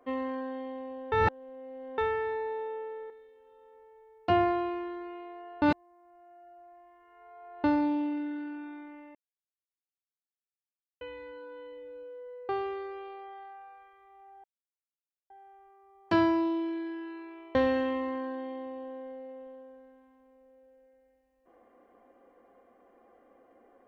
C MAJOR IONIAN IN STACKED 3RDS